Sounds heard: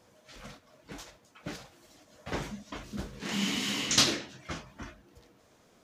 footsteps, light switch